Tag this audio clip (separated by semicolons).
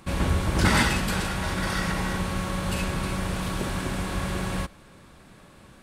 ambiance; field-recording